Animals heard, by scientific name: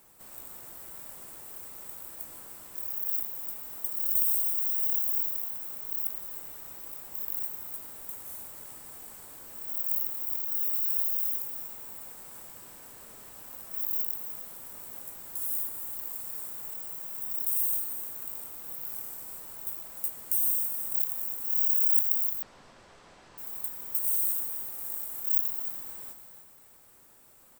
Platycleis iberica